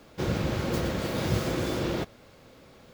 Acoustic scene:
subway station